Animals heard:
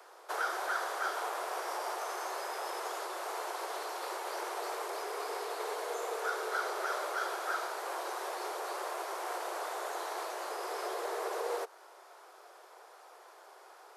American Crow, Black-throated Green Warbler